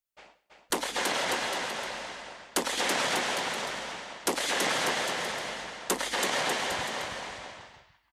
Rifle Shots
Shots from a Sako85 Hunting Rifle, has been noise-reduced so sounds a little bit metallic, but still more than servicable.